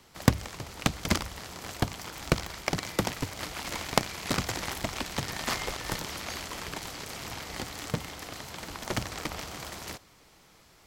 rain under umbrella
Rain hitting an umbrella.
outdoors, rain, raindrops, raining, umbrella